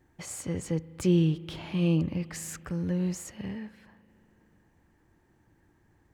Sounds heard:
human voice